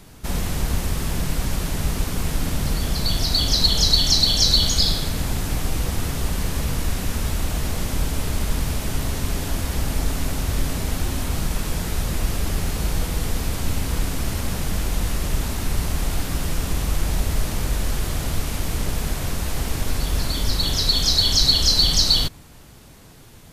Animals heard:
Black-throated Green Warbler, Ovenbird